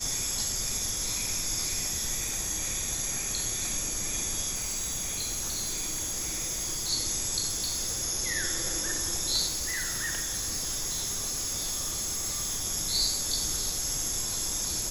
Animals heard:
Buff-throated Woodcreeper, Collared Forest-Falcon, unidentified bird